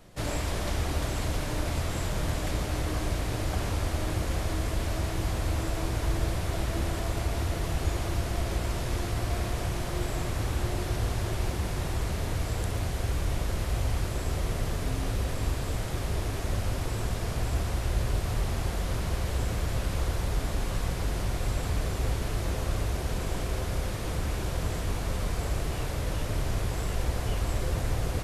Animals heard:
Golden-crowned Kinglet